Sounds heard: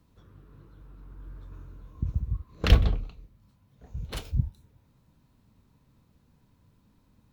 window open close